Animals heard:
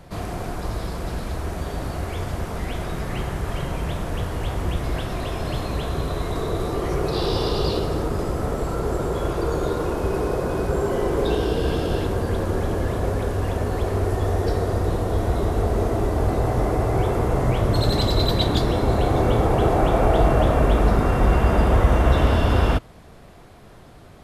Northern Cardinal, Red-winged Blackbird